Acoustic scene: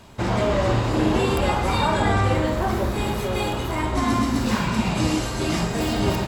cafe